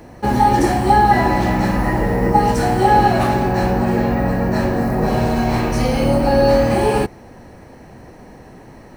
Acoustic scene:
cafe